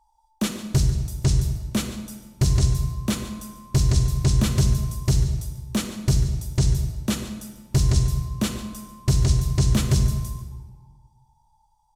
Rap beat loop in which I used a whistle sample. Created in LMMS.